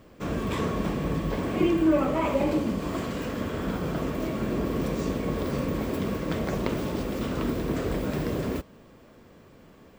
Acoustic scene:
subway station